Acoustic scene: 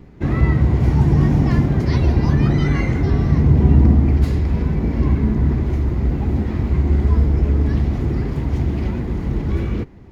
residential area